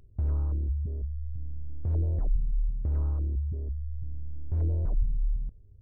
abstraction - bass 90bpm
Drone bass loop. Synthesized and analogue-y. Like the funky worm, but deep down. Created in Reason.
analogue, bass, downtempo, funky, synth, synthesizer, weight, worm